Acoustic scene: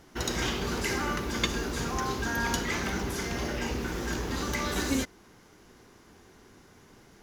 restaurant